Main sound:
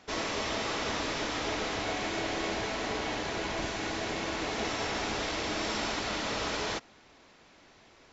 fan